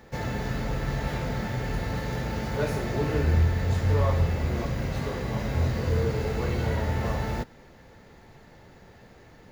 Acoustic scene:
cafe